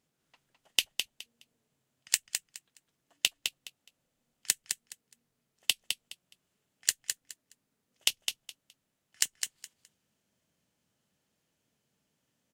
noise of a cigarette lighter, recorded using Audiotechnica BP4025, Shure FP24 preamp, PCM-M10 recorder
cigarette, clipper, collection, gas, ignition, lighter, smoking, spark